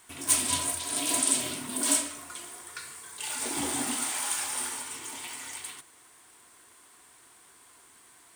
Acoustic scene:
restroom